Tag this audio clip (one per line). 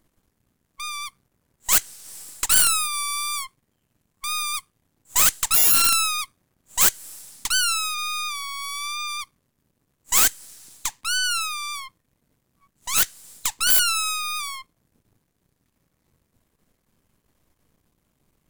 toy
cry
crying